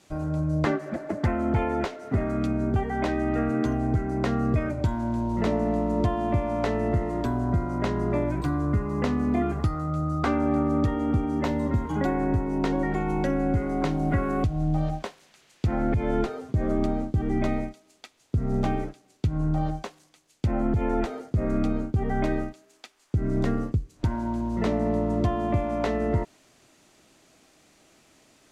Summer Sound (fixed track 57)
Track: 57/100
Genre: Lo-Fi
Fixed track, too much bass from previous.
backgroun-music, bass, lo-fi, synth